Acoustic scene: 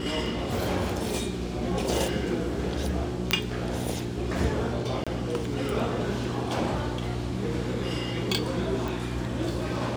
restaurant